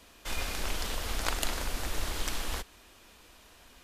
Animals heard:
Wood Thrush